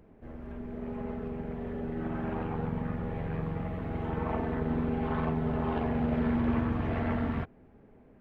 Helicopter Distant Los Angeles River
los-angeles, helicopter